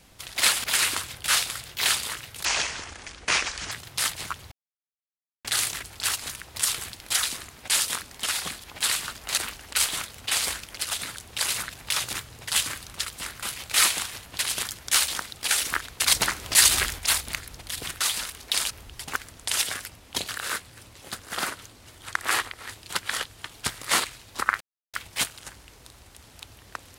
walking ambience forest autumn crunchy step walking leafes-001
walking ambience forest autumn crunchy step walking leafes leaves walk footstep crunch
ambience, autumn, crunch, crunchy, footstep, forest, leafes, leaves, step, walk, walking